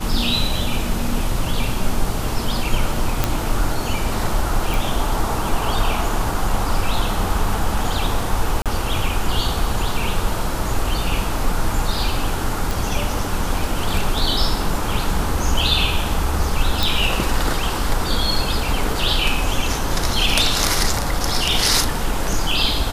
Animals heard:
Black-capped Chickadee, Red-eyed Vireo